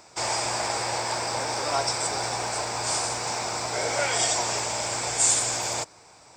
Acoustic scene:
street